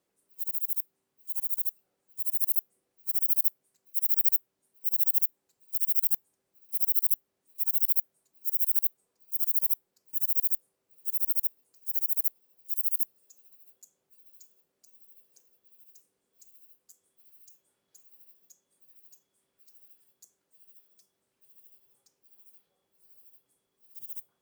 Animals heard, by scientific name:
Platycleis intermedia